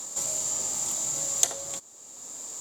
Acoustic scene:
cafe